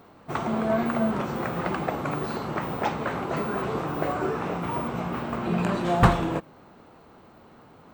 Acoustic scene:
cafe